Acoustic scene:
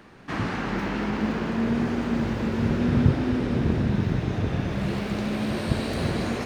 street